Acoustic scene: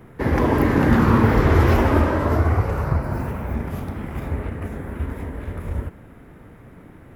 residential area